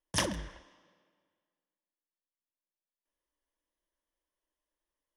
Silenced Gun:2
A silenced pistol shot made of alot of different sounds! ENJOY!!